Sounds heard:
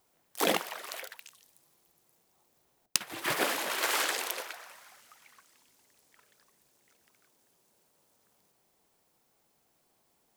splash and splatter, liquid